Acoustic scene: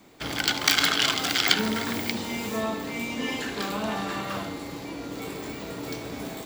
cafe